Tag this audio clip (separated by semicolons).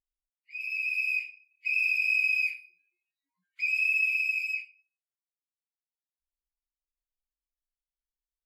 final; silvido; sonido